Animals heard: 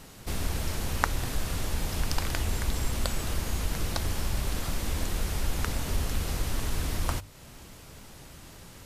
Golden-crowned Kinglet